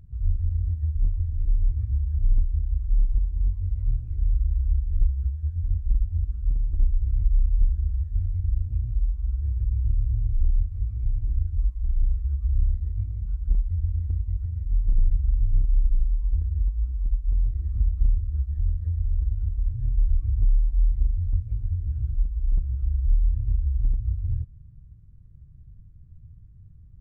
low frequency layer
Base layer for sound fx compositions for space, deep sea, volcanoes, and so on.
low-frequency, underwater, solar-system, space, volcano, sea-ground, planet